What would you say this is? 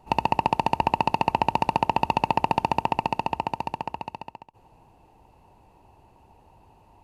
bumbling around with the KC2